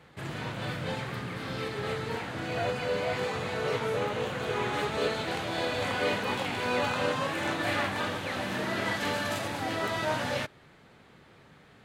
20060922.puerta.triana
street noise as I passed a lively terrace at Puerta de Triana, Seville (around 8 PM). Includes an accordion, voices, traffic, etcetera / grabado en Puerta Triana, Sevilla
accordion, ambiance, city, field-recording, musical-instruments, streetnoise, summer